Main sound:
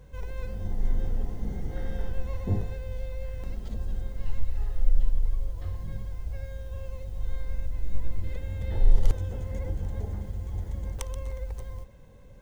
mosquito